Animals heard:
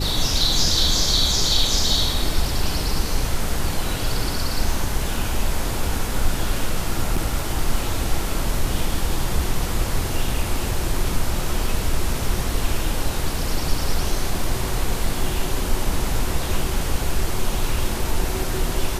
Black-throated Blue Warbler, Ovenbird